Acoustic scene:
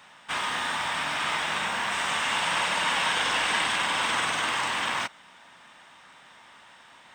street